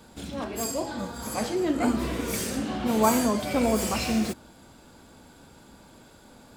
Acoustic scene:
restaurant